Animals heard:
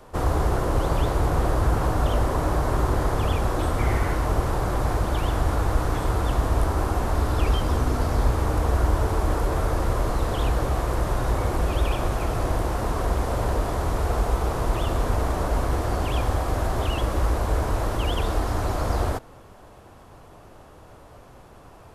Red-bellied Woodpecker, Red-eyed Vireo